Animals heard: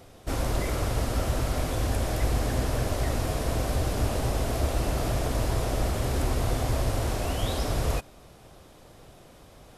Northern Cardinal